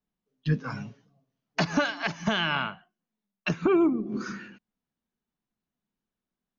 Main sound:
cough